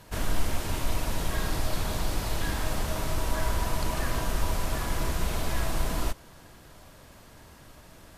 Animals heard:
American Crow